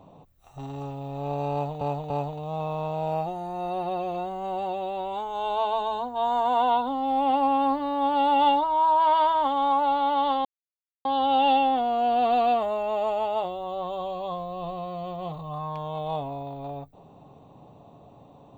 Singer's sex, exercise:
male, scales